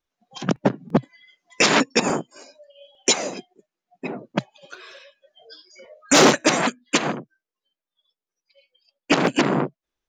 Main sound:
cough